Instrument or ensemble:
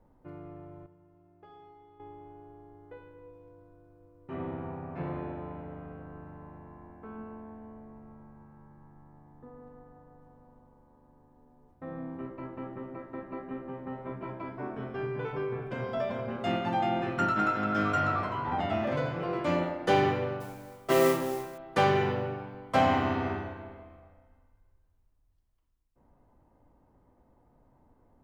solo piano